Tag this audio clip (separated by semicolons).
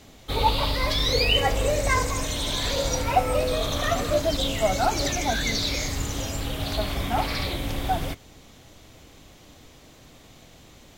ambience; Ambisonic; Ambix; field-recording; garden; Harpex; second-order; Soundfield; soundscape; ST450